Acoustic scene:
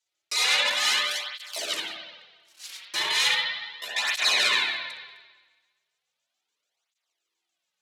kitchen